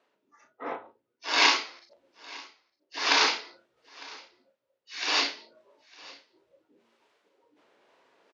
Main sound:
sneeze